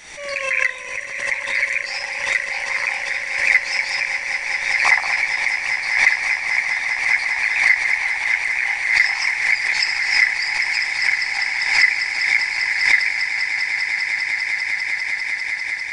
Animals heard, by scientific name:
Boana raniceps, Dendropsophus minutus, Dendropsophus nanus, Physalaemus albonotatus